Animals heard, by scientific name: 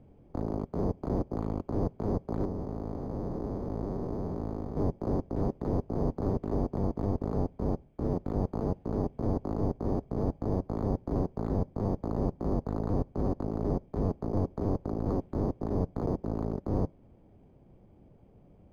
Eumodicogryllus bordigalensis